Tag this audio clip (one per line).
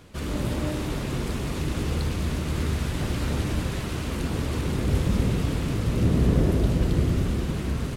rain
storm
thunders